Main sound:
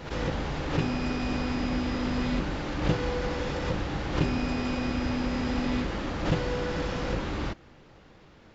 slide rail